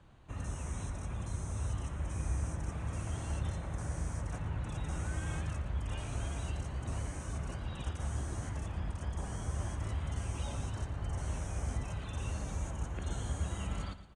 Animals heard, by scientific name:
Atrapsalta corticina